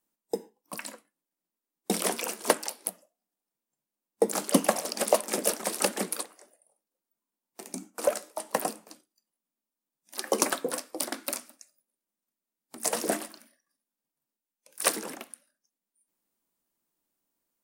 bottled water
water in bottle
recorded by xiaomi lite A2
edited in audacity
free, splash, water, bottle, splashing, plastic